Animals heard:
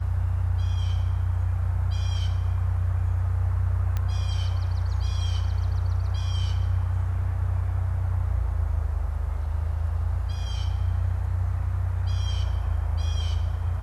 Blue Jay